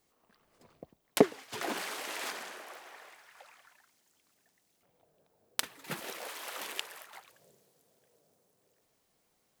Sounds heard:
splash and splatter, liquid